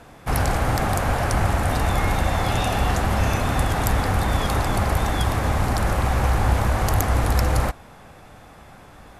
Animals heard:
Blue Jay